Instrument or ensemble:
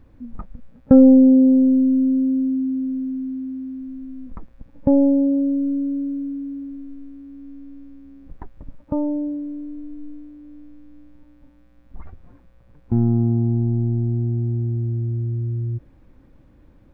electric guitar